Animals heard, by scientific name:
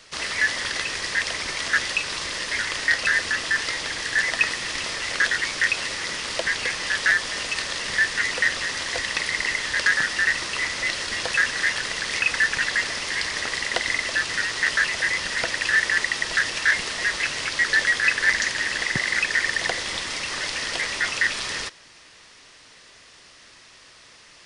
Boana bischoffi, Sphaenorhynchus surdus